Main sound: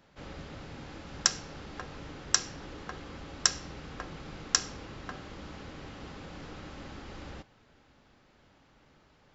valve